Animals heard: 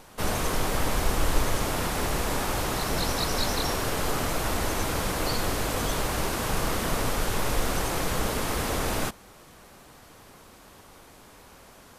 MacGillivray's Warbler